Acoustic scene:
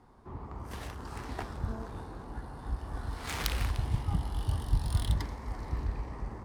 park